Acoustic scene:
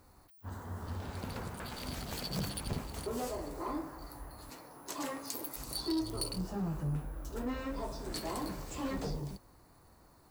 elevator